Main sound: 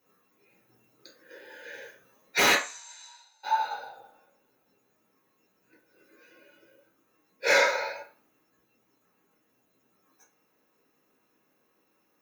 sigh